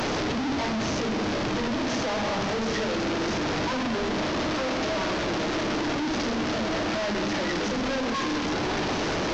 Berlin mainstation april18th2010a
Arriving and departing trains and announcements at Berlin main station, lower deck. Zoom H2
announcement, train, station